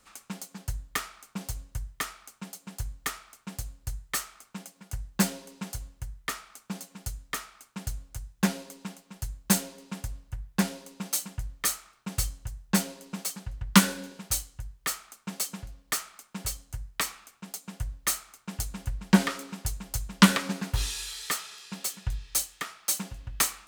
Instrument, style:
drum kit, funk